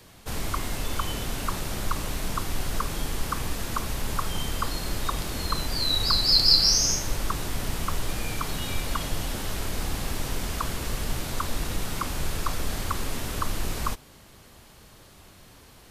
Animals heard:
Black-throated Blue Warbler, Eastern Chipmunk, Hermit Thrush